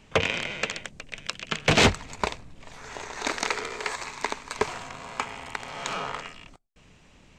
Ice 1 - Slow
Derived From a Wildtrack whilst recording some ambiences
BREAK, cold, crack, effect, field-recording, foot, footstep, freeze, frost, frozen, ice, snow, sound, step, walk, winter